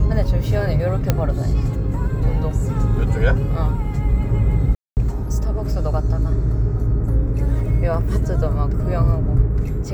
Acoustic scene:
car